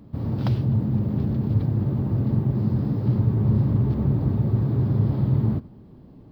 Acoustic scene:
car